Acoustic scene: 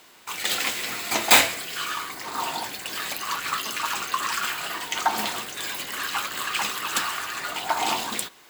kitchen